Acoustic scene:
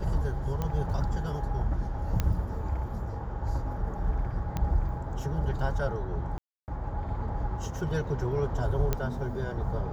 car